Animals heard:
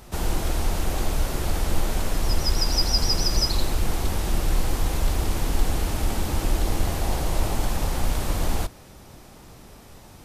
Yellow-rumped Warbler